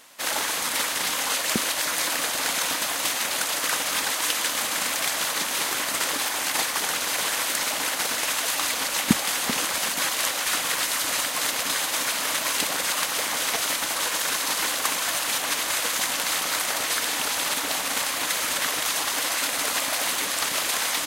waterfall in the forest rear
waterfall in the forest
waterfall, water, forest, field-recording, nature, stream, river